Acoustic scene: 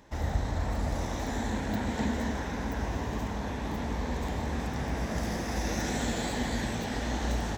street